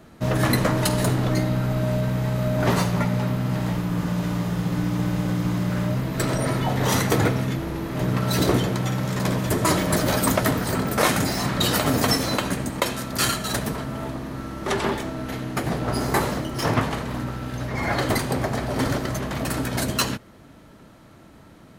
Field recording of an excavator beeing used on a demolition plant. Recorded with a zoom h2n in M/S stereo mode (120° setting)
crush, demolition, field-recording, heavy-machinery